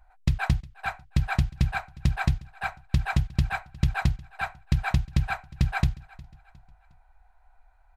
bombo con -11 de sincopa